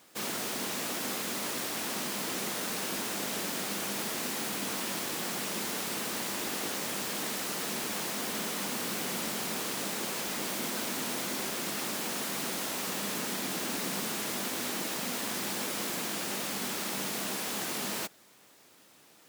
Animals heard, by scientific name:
Chorthippus brunneus